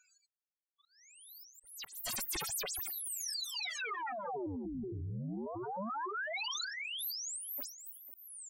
spacey rising pulse
space, synth